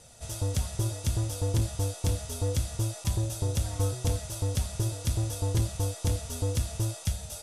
Loopy Sound Effect Jam
Nice sound to use it as loops and ringtones.
funky, jam